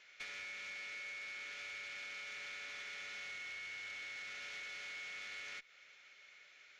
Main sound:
pump